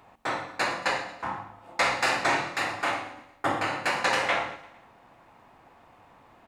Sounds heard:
hammer, tools